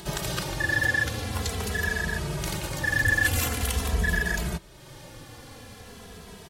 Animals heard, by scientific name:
Oecanthus rileyi